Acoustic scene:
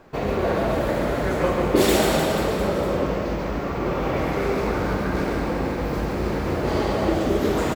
crowded indoor